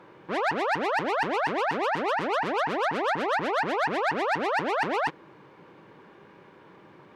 Cartoon-like siren recreated on a Roland System100 vintage modular synth.
cartoon, sci-fi, siren, Synthetic